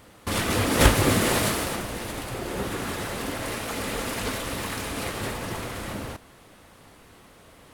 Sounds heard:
waves and surf, ocean, water